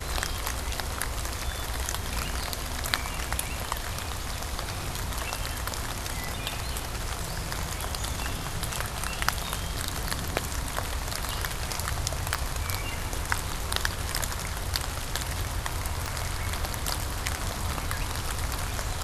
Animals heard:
Gray Catbird, Wood Thrush